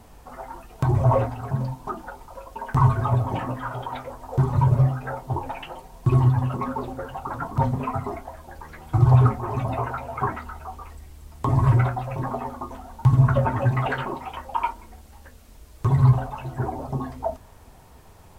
Boyler air water
This sounds come from a boyler water flow down.
air-bubble, Boyler, water